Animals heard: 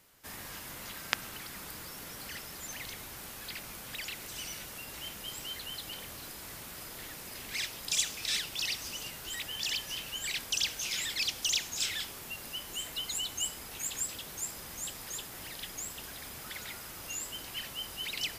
Red-cheeked Cordonbleu, Sulphur-breasted Bushshrike, White-browed Sparrow-Weaver